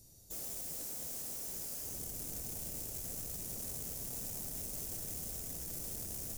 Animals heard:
Downy Woodpecker, Hermit Thrush, Winter Wren